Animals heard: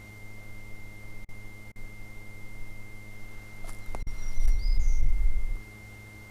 Black-throated Green Warbler, Yellow-rumped Warbler